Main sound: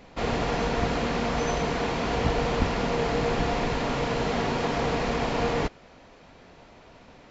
fan